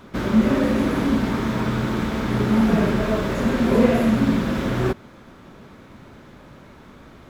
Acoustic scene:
cafe